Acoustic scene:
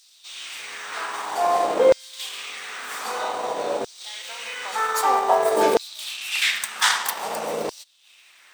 cafe